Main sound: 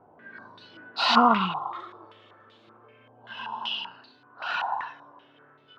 sigh